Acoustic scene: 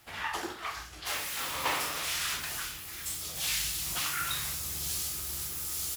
restroom